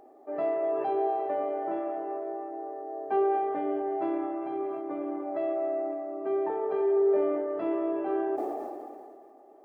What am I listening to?
Long record-tapeish reverberated piano sequence repeated 2-point-sth times.
Piano & reverberation by my Casio synth. Tempo isn’t accurate.